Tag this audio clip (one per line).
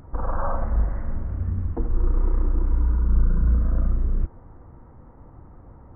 beast
drama
growl
terrifying
phantom
creature
creepy
haunted
creaking
monster
scary
spooky
suspense
terror
ghost
bogey
ambience
horror